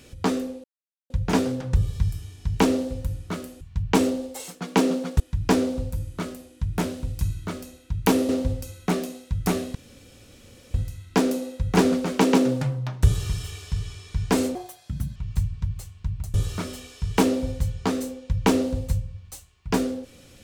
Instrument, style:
drum kit, rock